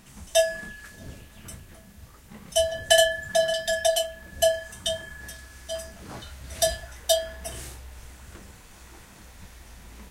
I put a micro through a hole in a stone barn and this is what I recorded.
eating, cow, bell, breathing